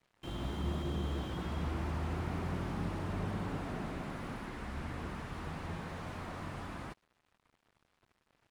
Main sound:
truck